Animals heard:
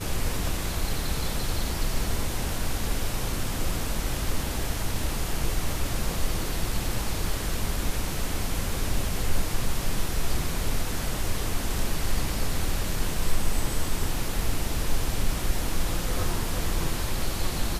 Golden-crowned Kinglet, Yellow-rumped Warbler